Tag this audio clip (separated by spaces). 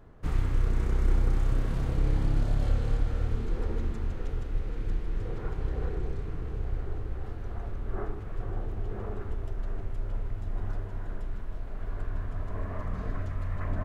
Field-Recording Wind Nature